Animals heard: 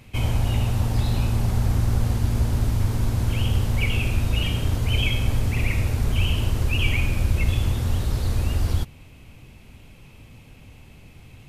American Robin